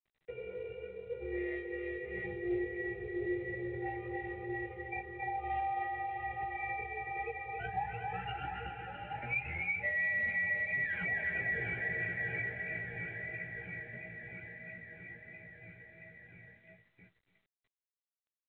A samurai at your jugular! Weird sound effects I made that you can have, too.